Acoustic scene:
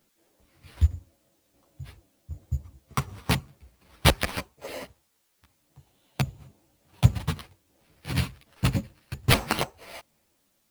kitchen